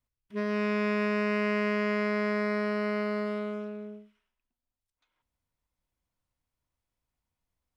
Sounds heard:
wind instrument and woodwind instrument, musical instrument, music